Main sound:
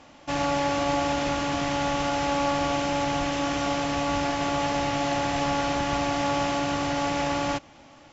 fan